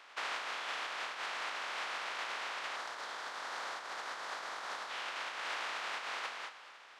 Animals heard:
Blue-headed Vireo